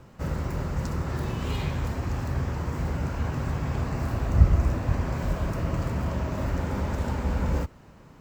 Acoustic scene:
residential area